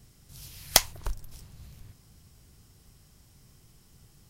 17 taśma pisk
records, oneshot, punch, zoom,